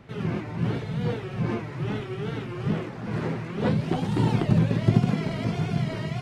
metal balls spin in balloon ST
spinning tiny metal balls in an inflation balloon